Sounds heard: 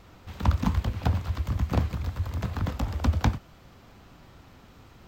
keyboard typing